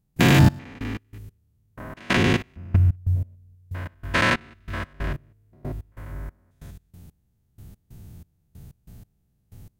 various mysterious noises made with wire iron pieces. Sennheiser MKH60 + MKH30 into Shure FP24, PCM M10 recorder